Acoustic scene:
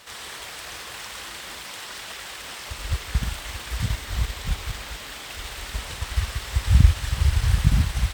park